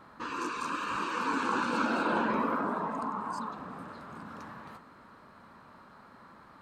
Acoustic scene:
street